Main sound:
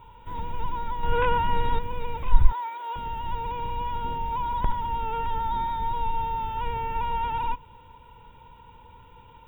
mosquito